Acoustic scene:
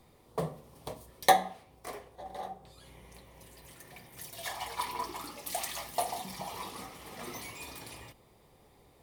restroom